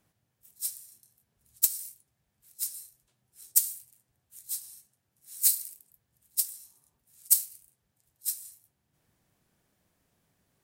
Salsa Eggs - Green Egg (raw)
These are unedited multihit rhythm eggs, and unfortunately the recording is a tad noisy.
latin, multi-hit, percussion